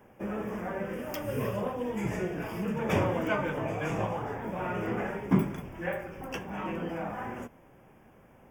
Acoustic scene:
crowded indoor